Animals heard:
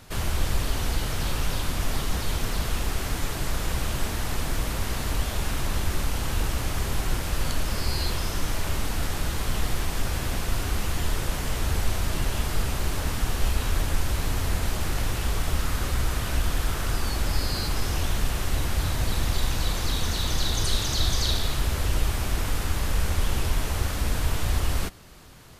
Black-throated Blue Warbler, Blackburnian Warbler, Ovenbird